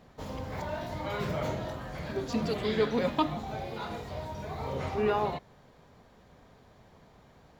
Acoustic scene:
crowded indoor